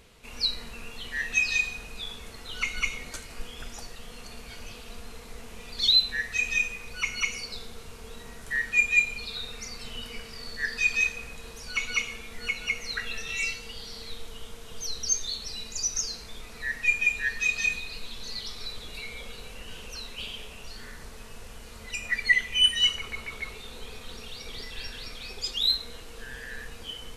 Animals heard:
Apapane, Hawaii Amakihi